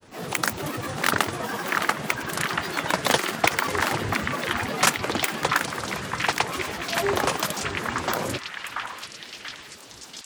Rain2 FS
Short urban field-recording in Raval district of Barcelona at 11pm on a rainy evening. Recorded with an IPhone from a first floor balcony. Rain drops and people in the background.